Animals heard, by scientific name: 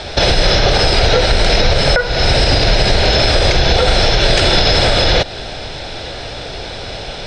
Boana faber